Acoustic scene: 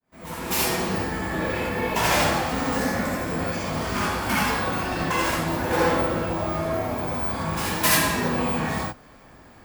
cafe